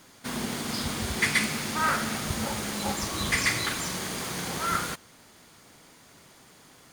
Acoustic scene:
park